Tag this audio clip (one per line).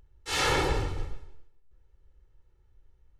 puff
exhaust
steam